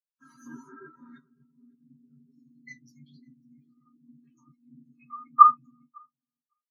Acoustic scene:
restroom